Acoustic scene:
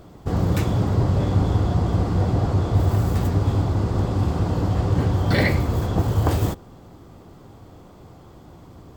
subway